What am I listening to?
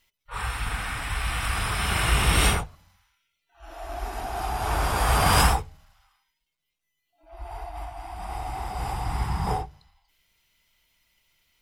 Some blowing sounds created by my own mouth. Recorden on Blue Yeti.